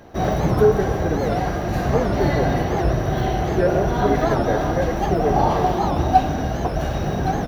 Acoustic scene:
subway station